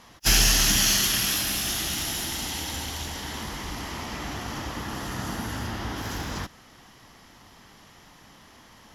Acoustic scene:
street